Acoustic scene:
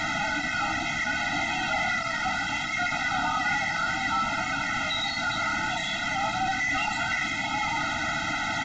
crowded indoor